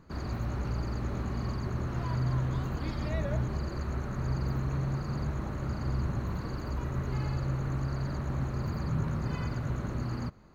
The atmospheric sounds of Tshwane University of Technology around 18:00 in the evening.